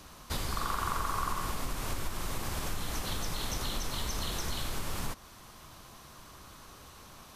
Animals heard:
Northern Flicker, Ovenbird